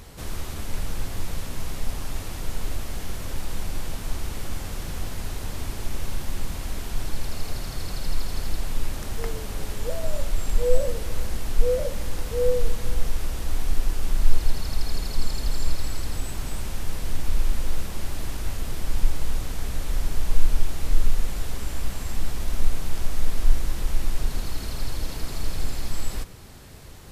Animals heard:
Dark-eyed Junco, Golden-crowned Kinglet, Mourning Dove